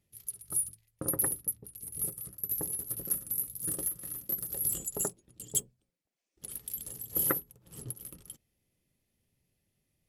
20180427 Iron chain
metal, metallic, Foley, rattling, rattle, chain, prison, onesoundperday2018, iron